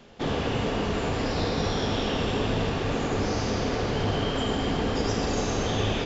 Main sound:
fan